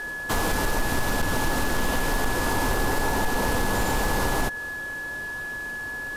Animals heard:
Brown Creeper